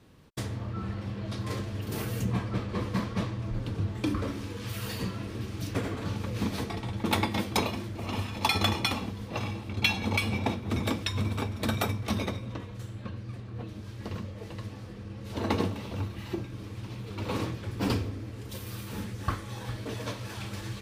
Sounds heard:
cutlery dishes, running water